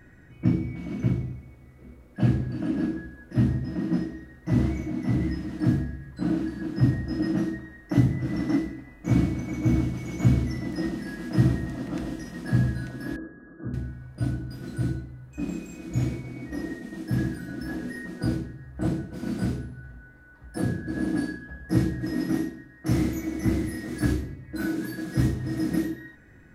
Schuetzenfest Kapelle
tzenfest, tzen, traditionell, German, shooting, Sch, Fest, match, traditional, scoring, deutsch, Blaskapelle, spree